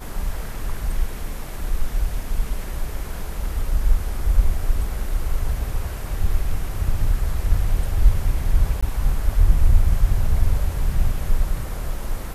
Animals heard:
White-crowned Sparrow